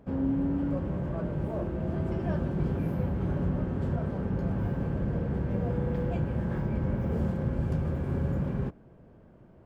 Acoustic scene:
subway